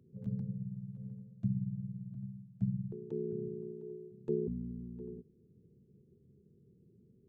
dub bell 009 efxatmo
bell/vibe dubs made with reaktor and ableton live, many variatons, to be used in motion pictures or deep experimental music.
reaktor, vibe, dub, bell